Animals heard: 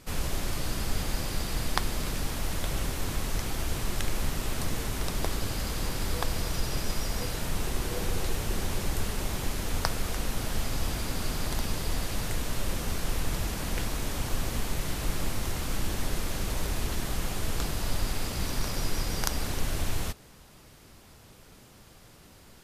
Dark-eyed Junco, Yellow-rumped Warbler